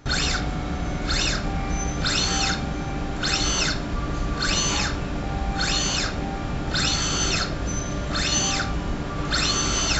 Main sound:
slide rail